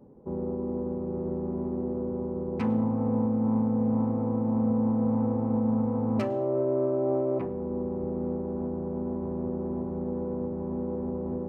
ELECTRO-ORGAN
organ synth line.
line, synth, electro, house